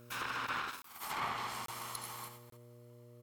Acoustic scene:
car